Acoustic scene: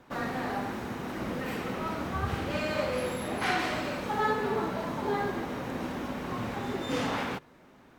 subway station